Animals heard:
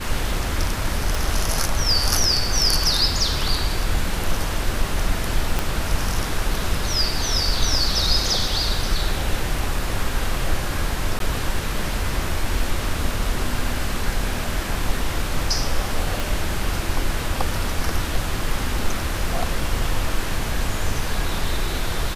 Black-capped Chickadee, Louisiana Waterthrush